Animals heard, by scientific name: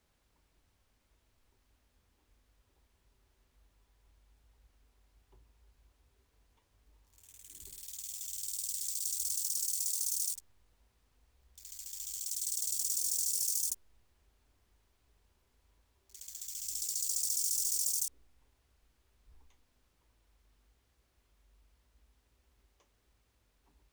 Chorthippus biguttulus